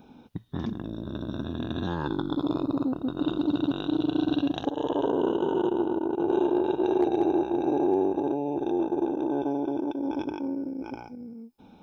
Inverse Growling
This sound is created by stretching your vocal cords in the back of your throat while doing an inverse hum.
First half my mouth was closed,
Second half I opened my mouth.
This is just a practice on loosening my throat. Providing me with more pitch options for voice acting.
I figure someone could use this for a monster or creature sound.